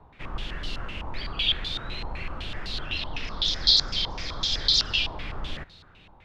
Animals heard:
Eastern Wood pewee, Ovenbird, Red-eyed Vireo